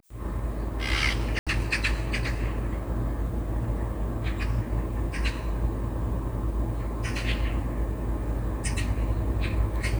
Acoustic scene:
park